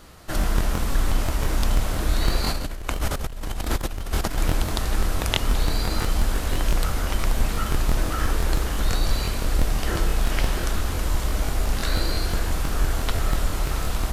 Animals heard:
American Crow, Hermit Thrush